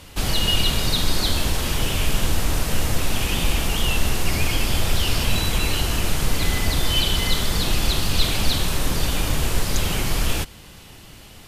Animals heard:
Black-throated Green Warbler, Hermit Thrush, Ovenbird, Scarlet Tanager